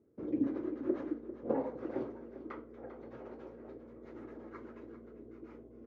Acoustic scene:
kitchen